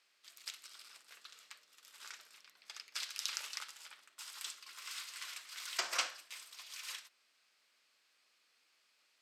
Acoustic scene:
kitchen